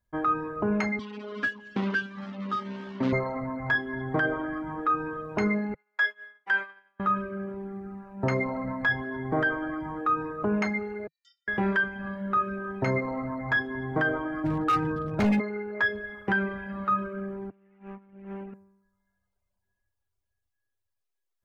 Sad piano
This was created when I was messing around in garageband on Ipad.